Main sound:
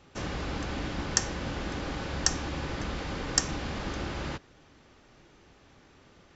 valve